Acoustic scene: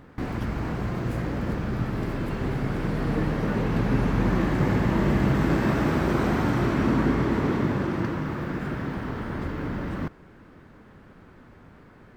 street